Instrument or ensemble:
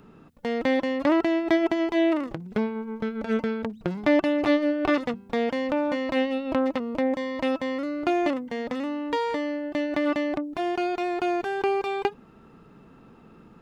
acoustic guitar